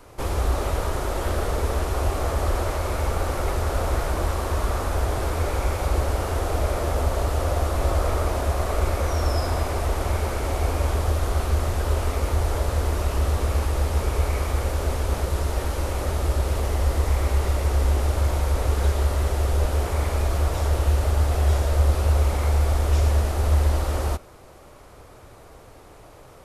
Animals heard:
Red-winged Blackbird